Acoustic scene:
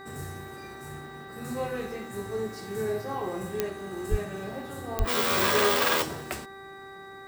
cafe